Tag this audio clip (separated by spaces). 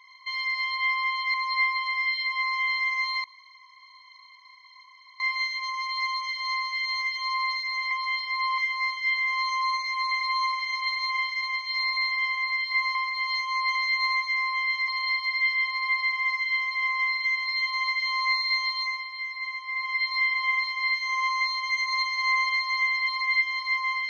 overtones ambient multisample pad